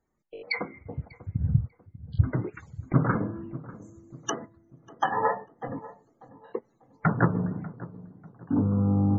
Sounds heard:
cutlery dishes, door open close, microwave